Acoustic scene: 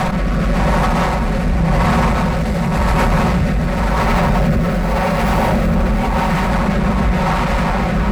street